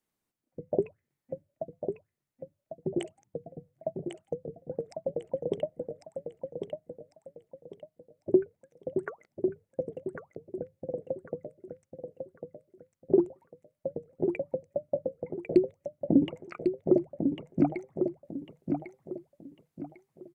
A hydrophone recording of air bubbles being blown through a Plastic tube underwater.Title denotes diameter of tube. DIY Panasonic WM-61A hydrophones > FEL battery pre-amp > Zoom H2 line-in.